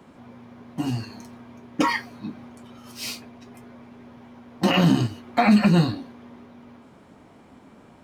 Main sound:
throat clearing